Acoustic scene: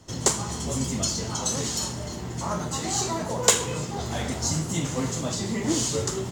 cafe